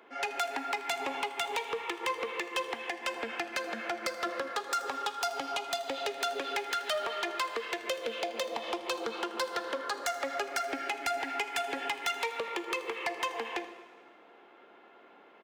Synthetic Guitar Pluck (180 BPM)
A pluck made on Serum.
Plucked, Guitar, Celtic-Harp, Pluck, Hop, Music, Strings, Bass, Melody, String, BPM, Live, Loop, Ethnic, Hip, Faux, Drums, Electronic, Acoustic, Nylon, Koto, Snickerdoodle, Harp, Beat, Funk, Drum